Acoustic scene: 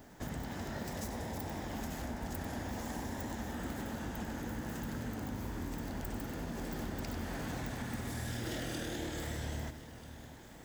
street